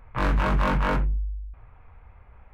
Dub Sound 4x G3 140bpm "Oew"
A dubstep saw made and modulated in Sytrus (FL Studio). 140bpm in G3. Left raw and unmastered for your mastering pleasure. Repeated 4 times at 140bpm. "Oew oew oew oew"
dub, dubstep, effect, electronic, flstudio, fx, robot, robotic, synth, warble